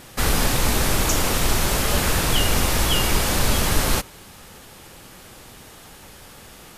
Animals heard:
American Robin, Black-throated Gray Warbler